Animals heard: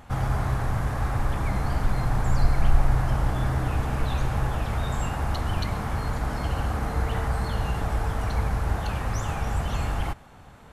Gray Catbird, Red-winged Blackbird